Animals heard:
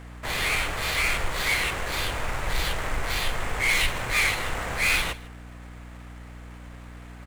Steller's Jay